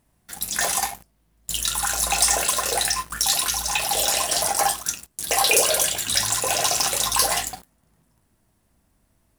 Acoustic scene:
restroom